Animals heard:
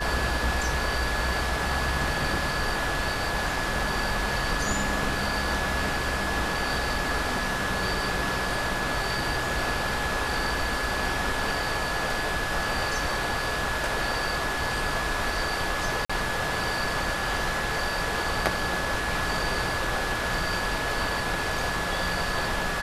Rufous-capped Warbler